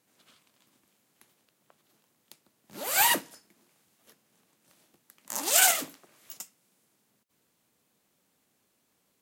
I recorded using a Zoom H6 with an XY mic and foam screen and tripod. I recorded various zip sounds at a slow pace and then fast pace in front of the mic. The first zip is from a jacket, the second is a travel bag, and the third is from a pencil case. Recorded for a school project for a SFX library.
down, OWI, up, zips